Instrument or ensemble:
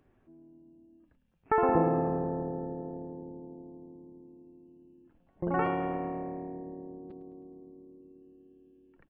electric guitar